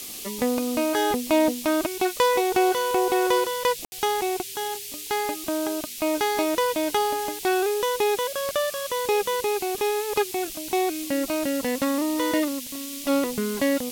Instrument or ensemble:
acoustic guitar